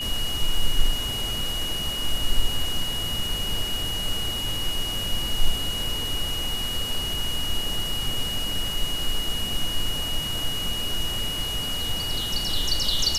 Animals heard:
Ovenbird